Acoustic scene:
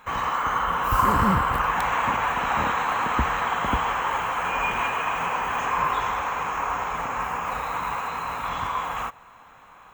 park